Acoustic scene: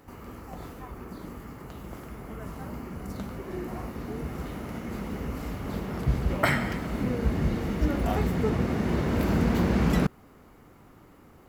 subway station